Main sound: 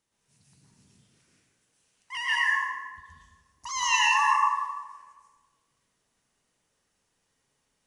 cat meow